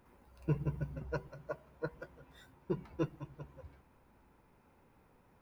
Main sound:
laughter